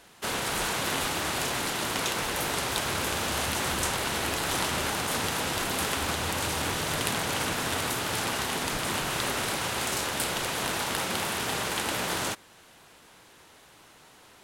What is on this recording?
rainy day in são paulo (brazil)
Recording of a light rain on the suburbs of a big city.
Recorded with the Zoom H4n in-built stereo mics, from a window.
Rain drops on concrete ceilings, roofs and asphalt; distant traffic sounds.
ambience, drops, field-recording, pouring, rain, rainy, stereo, urban, weather